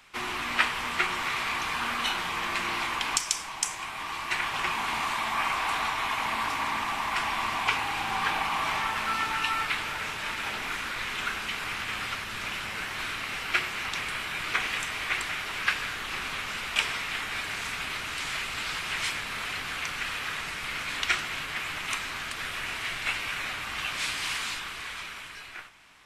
13.11.2010: about 15.00. my office at my place. tenement on Gorna Wilda street in Poznan. sound of window bells in the end audible are plane and ambulance sounds.